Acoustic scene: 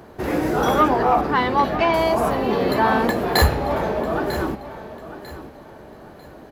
crowded indoor